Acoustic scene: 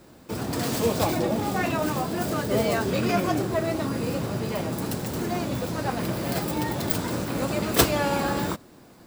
crowded indoor